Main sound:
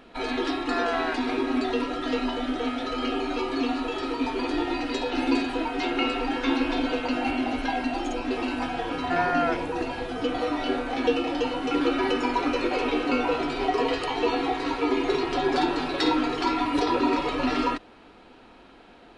cowbell